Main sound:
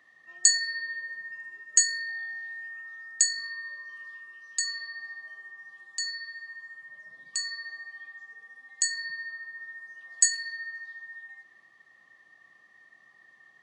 doorbell